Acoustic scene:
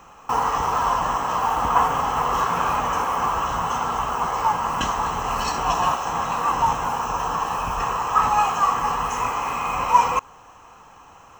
park